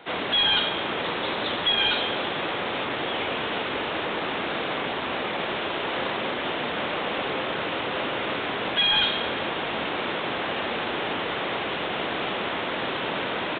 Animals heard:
Blue Jay, Chestnut-sided Warbler